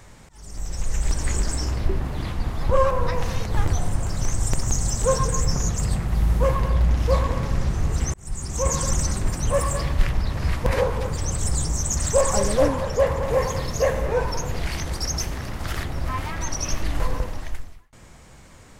Gafarró Adrián, Lídia i Shelly
En aquest enregistrament s'escolta un gafarró. Que estava pujat a un arbre del parc de la Solidaritat, al Prat de Llobregat.
bird, deltasona, el-prat, field-recording, gafarro, park, serin, tree